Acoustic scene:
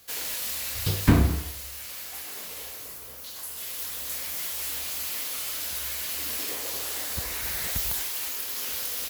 restroom